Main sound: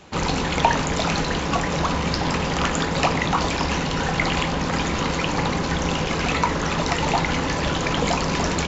pump